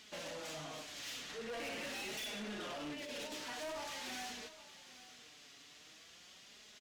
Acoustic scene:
crowded indoor